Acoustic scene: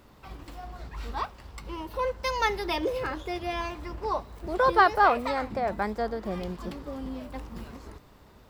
park